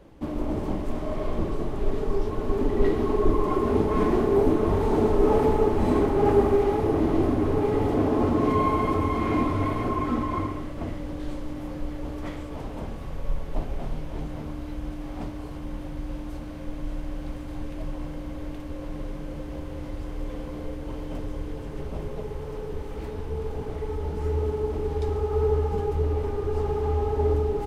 paris subway 02
On the 7 line of the Paris Metro, riding from the Sully Morland station to the Censier Daubenton station, facing the back of the subway car
Recorded on 7 June 2011 with a Zoom H4. No processing.